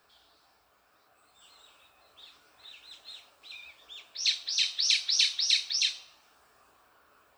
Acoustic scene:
park